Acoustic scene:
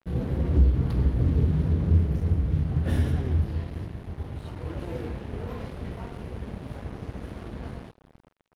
subway station